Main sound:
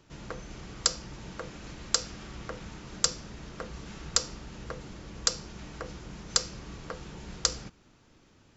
valve